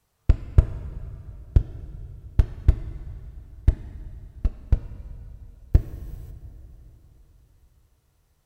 Guitar Kick
Kicking on beat 1, 2+ and 3 with my right hand holding all strings on mute with a touch of reverb.
115bpm
EMG-S, EMG, Strings, Elixir, Acvtive, 115bpm, Electric, EMG-89, Guitar, Scalloped, Washburn, Pickups